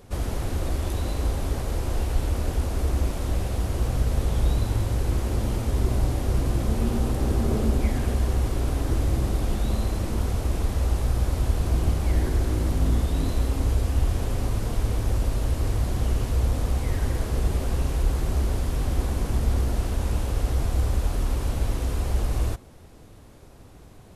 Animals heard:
Eastern Wood-Pewee, Veery